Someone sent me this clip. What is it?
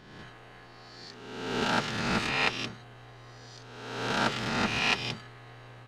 slide mounting machine
An operator runs a machine that first cuts a strip of film and then closes the slide frame around the film and spits it out. As the recording goes on the operator is able to go faster.
whirr, bluemoon, sample, machine, photography, camera, shutter, click, foley, historic, raw, sound-museum